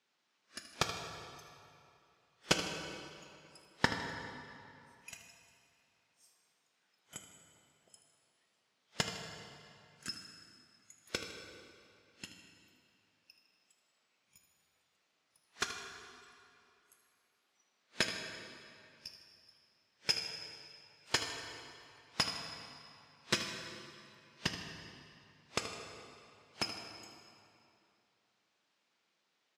Bats at Hampstead Ponds
Bats, location-recording, Nature